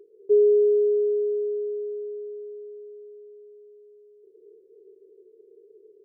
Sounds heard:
keyboard (musical), musical instrument, music